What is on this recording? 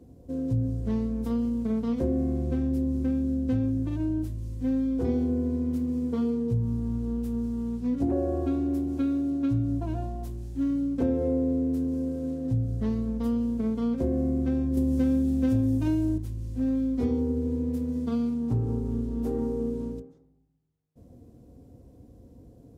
Jazz Background Music Loop
Title: Shop Jazz
Genre: Jazz
I've been listening to hotel music and got inspired to compose this Jazz genre. I'm using FL Studio with some free samples & VST. I know Jazz is a colorful beings, I'm sorry for chords repetition because it's hard to make it natural and I don't have a keyboard controller either.
Loop, Percussion, Brass, Jazz, Relaxing, Music, Background, Bass